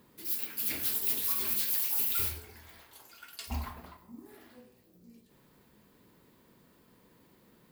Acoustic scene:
restroom